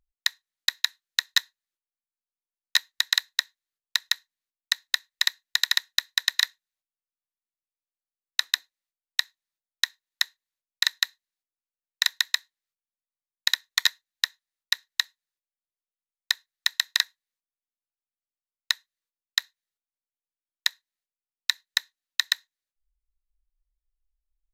This is an edit of a recording of a real Geiger-Müller-counter, detecting normal background radiation. The reading of the Geiger-Müller-Counter was averaging at around 0,13 µS/hour (read: "micro-sieverts per hour"). The recording was then cut into eight equal-length parts and overlayed with itself, to create the sound the Geiger-Müller-counter would produce when reading 1 µS/h. This reading would still not be dangerous but concerning.
The recording was taken with two small-diaphragm condenser microphones in XY-configuration. The recorded signal was processed with a noise gate, to eliminate background hiss. No further processing was applied.